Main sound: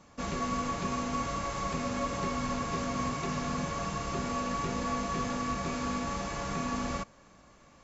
slide rail